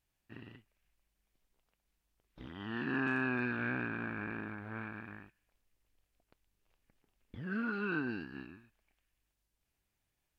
I have three cats, one of which is a small 16 years old lady. The Norwegian Forest cat weighs four times more, and he is not afraid of the small female, with one exception; when she got a bad day and explodes for nothing, you'd better not getting too close!